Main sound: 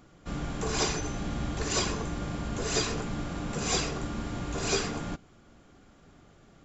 slide rail